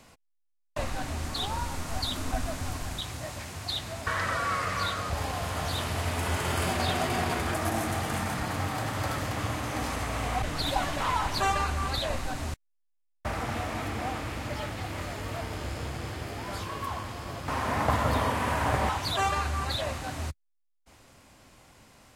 fx loop
A loop made from stuff i recorded with tascam dr-07mkII
ambiance, ambience, ambient, atmosphere, background-sound, birds, city, field-recording, general-noise, natural, nature, outside, soundscape